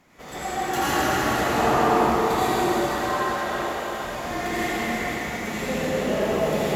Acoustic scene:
subway station